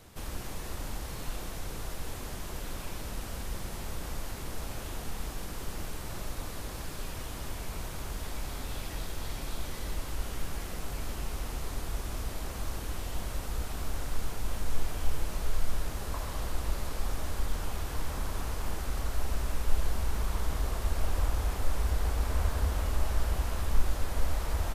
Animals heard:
Ovenbird